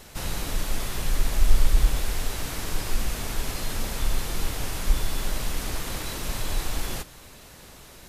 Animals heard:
Golden-crowned Kinglet, Mountain Chickadee